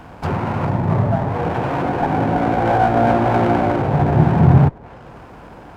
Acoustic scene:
residential area